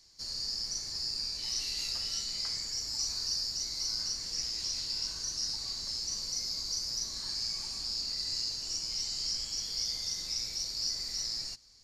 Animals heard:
Black-tailed Trogon, Cobalt-winged Parakeet, Dusky-throated Antshrike, Fasciated Antshrike, Hauxwell's Thrush, unidentified bird